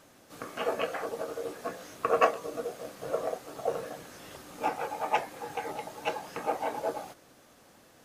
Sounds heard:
writing, domestic sounds and home sounds